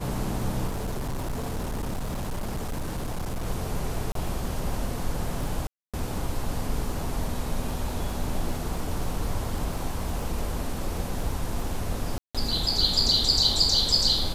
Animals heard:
Hermit Thrush, Ovenbird